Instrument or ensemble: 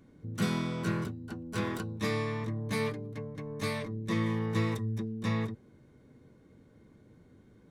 acoustic guitar